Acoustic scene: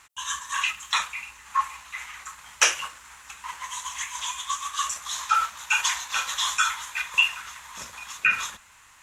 restroom